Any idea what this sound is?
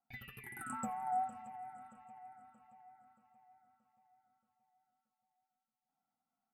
distorted music box 1
The sound of a tortured music-box. Made from a simple music-box recording with added distortion and effects. Part of the Distorted music-box pack.